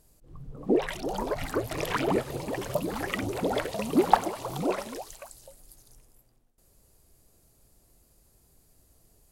Bubbling, Large, A
Raw audio of large bubbles created by blowing air out of my mouth while underwater in a swimming pool. The recorder was about 15cm away from the bubbles.
An example of how you might credit is by putting this in the description/credits:
The sound was recorded using a "H1 Zoom recorder" on 1st August 2017.